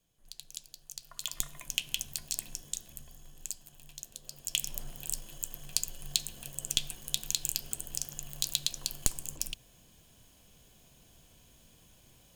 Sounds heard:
sink (filling or washing), domestic sounds and home sounds